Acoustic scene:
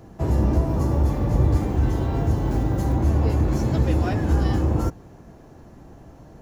car